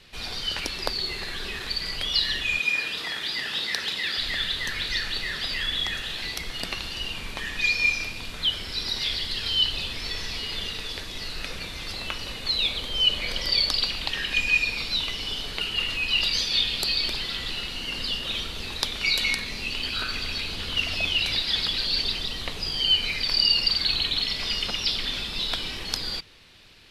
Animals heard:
Apapane, Hawaii Amakihi, Hawaii Creeper, Iiwi, Northern Cardinal